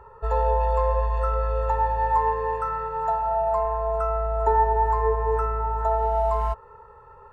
a rose 130 ternary
A ternary spooky loop that could be used to create atmosphere or a track. It does not contain drums. It's a song I started to do but can't finish it.
130bpm, 6-8, creepy, fear, haunted, horror, loop, spectre, spooky, ternary